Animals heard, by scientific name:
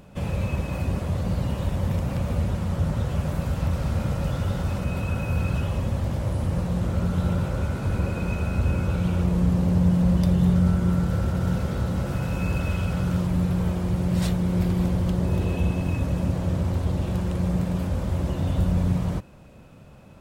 Magicicada septendecim